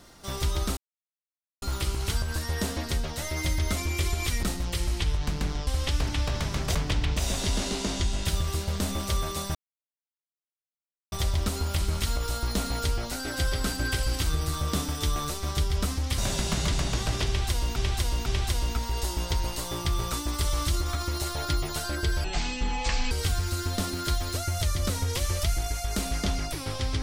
There is Hope
110, Bass, BPM, C-minor, Drums, Electronic, Hope, Hopefull, Loop, Music, Synth